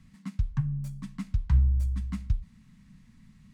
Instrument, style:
drum kit, latin